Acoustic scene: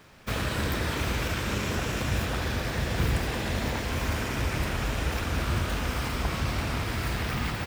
street